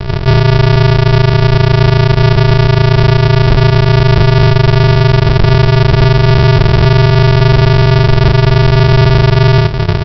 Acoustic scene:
elevator